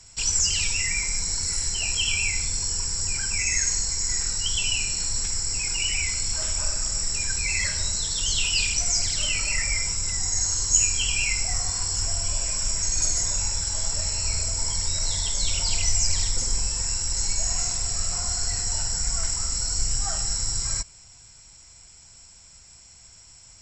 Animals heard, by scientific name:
Physalaemus cuvieri